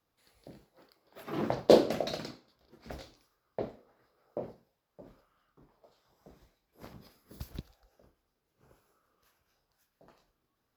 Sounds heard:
footsteps, wardrobe drawer open close